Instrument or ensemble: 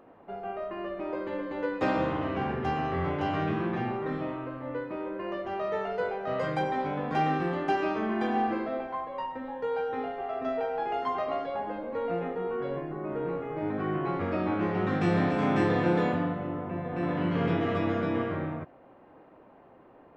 solo piano